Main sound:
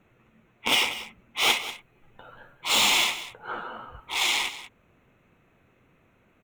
sniff